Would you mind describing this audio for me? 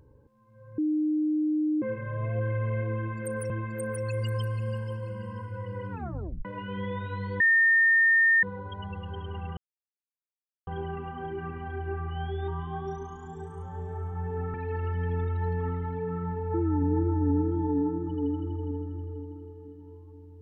131-ancient-lover-ambient-loop
ambient loop.. 131bpm